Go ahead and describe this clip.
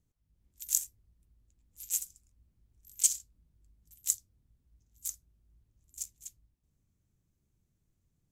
coin jangle in hand slow
a handful of change jangling around
change, hand, jingle, coins